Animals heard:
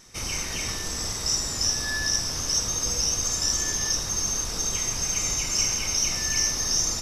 Black-faced Antthrush, Cinereous Tinamou, White-winged Becard